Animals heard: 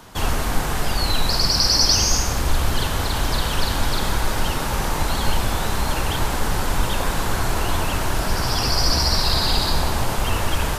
Black-throated Blue Warbler, Black-throated Green Warbler, Eastern Wood pewee, Ovenbird, Pine Warbler, Red-eyed Vireo